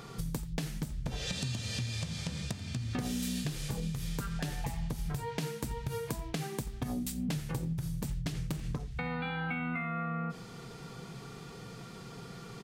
An instrumental piece I made in GarageBand for something called Victors Crypt!
I combined a beat I made on a drum machine with one I made on sampled drums to make it really swing. I added a cocky simple bassline to build more sounds to. Strings, horns and synth sounds were added as well....
Could be useful in anything cool, intro, outro, game, dark, eerie, spooky, creepy, scary, horrific, mysterious, crime-ish, thrilling or whatever comes to mind.